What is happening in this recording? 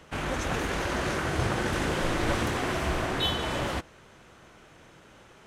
street old city wood sidewalk traffic mopeds slight echo cafe voices Marseille, France MS
city, France, Marseille, mopeds, old, sidewalk, street, traffic, wood